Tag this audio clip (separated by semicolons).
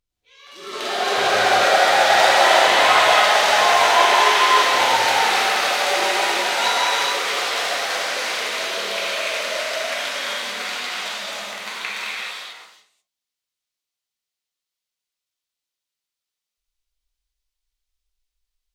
adults; group; rowdy; audience; crowd; applause; cheering; clapping